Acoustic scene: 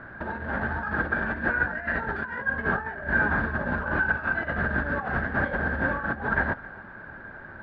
restaurant